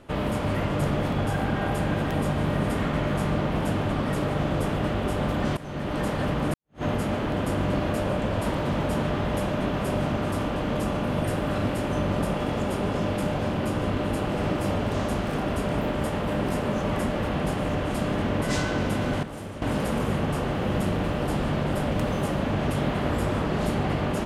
Shops at the Train Station
People buying in the shops in the train station
people, shopping, shop, station, store